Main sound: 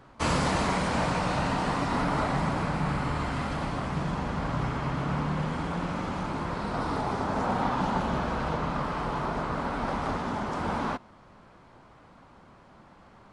car